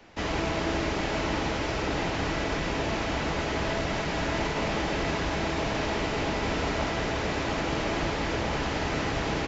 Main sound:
fan